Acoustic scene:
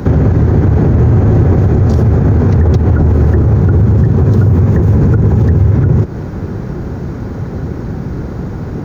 car